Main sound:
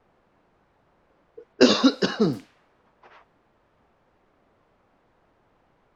cough